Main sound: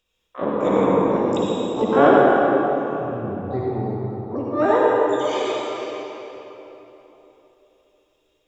cough